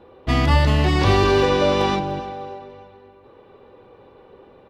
Level win
When you complete the level.
The sound is created with Reason 4.0 and m-audio midi controller, recorded with Reason 4.0. It is made in 16 dec. 2014 in Estonia.
victory, game